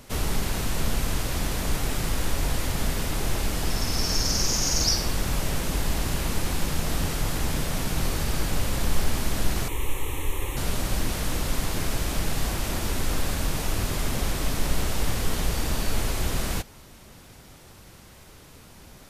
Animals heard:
Northern Parula